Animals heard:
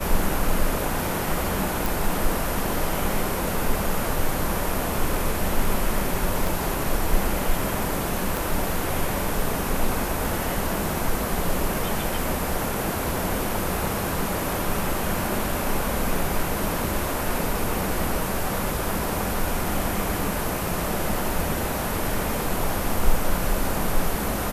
Clark's Nutcracker